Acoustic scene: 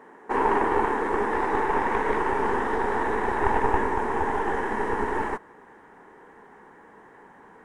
street